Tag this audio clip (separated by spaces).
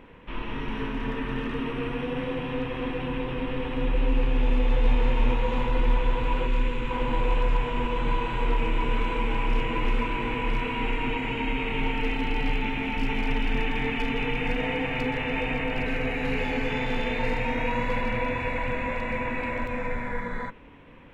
ambient horror